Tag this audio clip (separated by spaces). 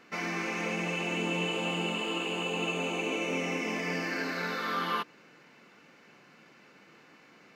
ambient sample pad